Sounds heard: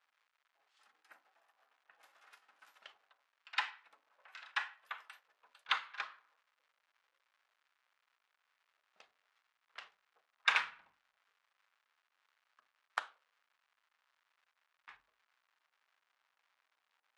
door open close, footsteps, keychain, light switch